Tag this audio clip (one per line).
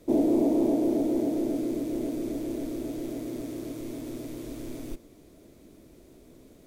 bass
droney
low
voice